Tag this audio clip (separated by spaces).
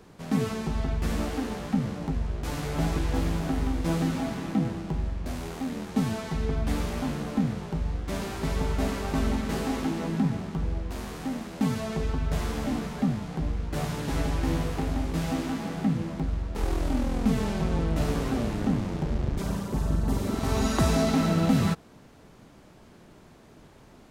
80s 90s action adventure electro electronic gamedev games gaming hotline-miami indiedev indiegame miamivice music ndnn NeitherDaynorNight platformer retro retrowave song soundtrack synth Synthwave techno video-game